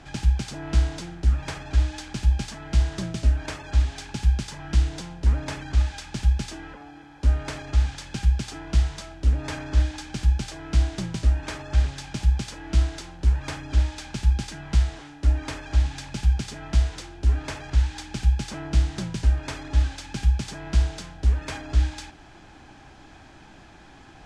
House loop patterns combined
Made in FL11, not too complicated to cut and mangle.